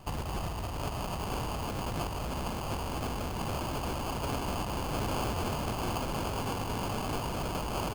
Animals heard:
Red-winged Blackbird